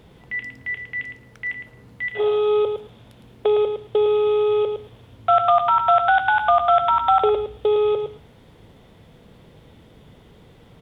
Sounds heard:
telephone, alarm